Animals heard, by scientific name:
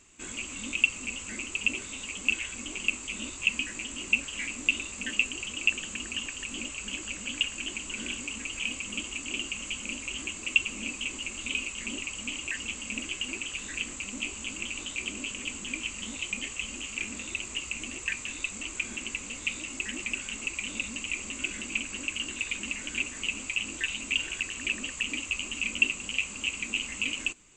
Boana bischoffi, Leptodactylus latrans, Scinax perereca, Sphaenorhynchus surdus